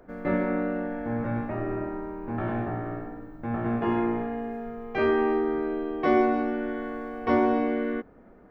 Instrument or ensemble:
solo piano